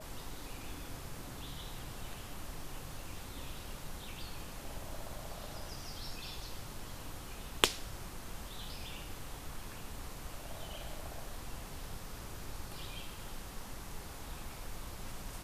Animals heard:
Chestnut-sided Warbler, Red-eyed Vireo, Unknown Woodpecker